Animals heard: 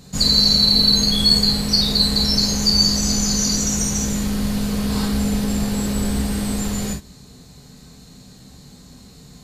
Golden-crowned Kinglet, Winter Wren